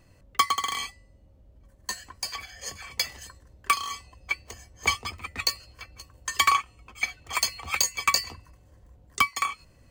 metal on metal
hitting a small metal bowl in various ways with a metal bar